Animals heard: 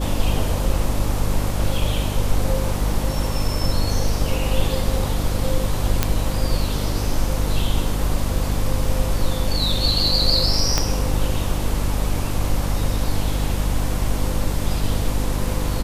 Black-throated Blue Warbler, Black-throated Green Warbler, Red-eyed Vireo